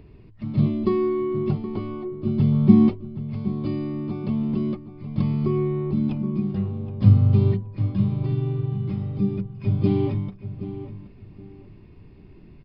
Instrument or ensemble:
acoustic guitar